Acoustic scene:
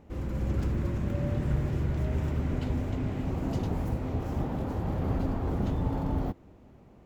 bus